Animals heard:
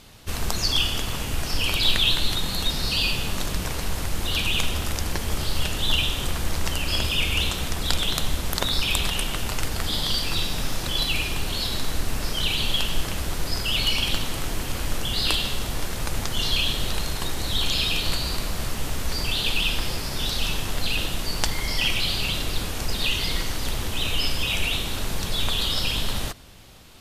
Black-throated Blue Warbler, Eastern Wood pewee, Red-eyed Vireo